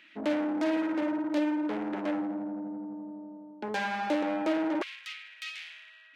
A melancholy synth loop that becomes filtered and distant.